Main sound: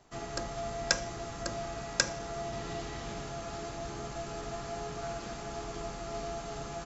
valve